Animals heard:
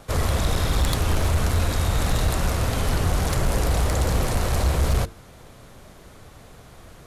Red-winged Blackbird